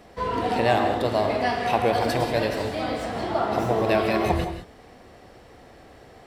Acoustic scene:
cafe